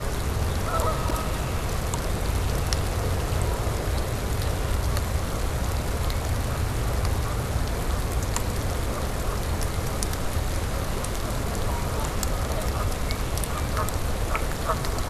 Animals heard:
Canada Goose